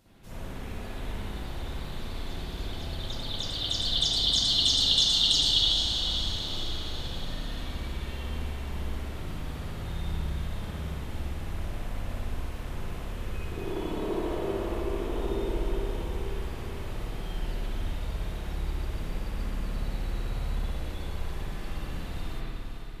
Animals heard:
Black-capped Chickadee, Hermit Thrush, Ovenbird, Pileated Woodpecker, Winter Wren